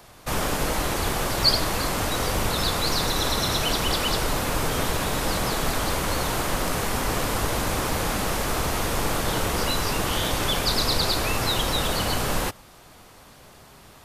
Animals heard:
Dusky Flycatcher, Fox Sparrow